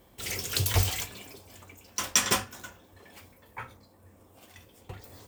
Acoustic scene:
kitchen